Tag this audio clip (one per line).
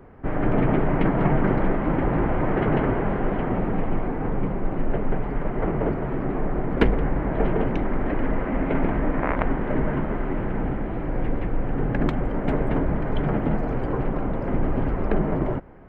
bridge
contact-mic
cars
engines
underwater
clacking